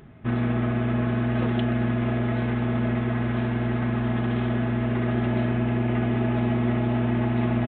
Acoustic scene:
kitchen